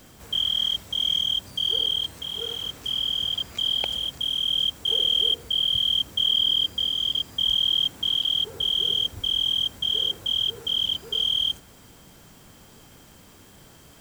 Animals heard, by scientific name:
Oecanthus pellucens